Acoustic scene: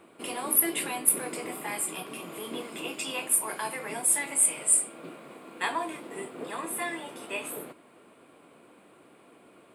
subway